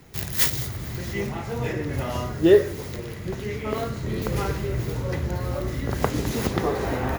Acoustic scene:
street